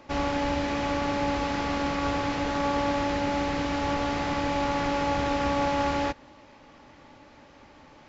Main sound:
fan